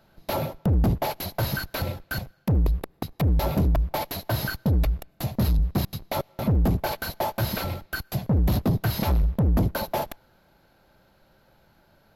A chopped-up breakbeat.